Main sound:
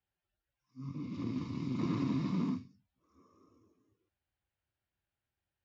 snoring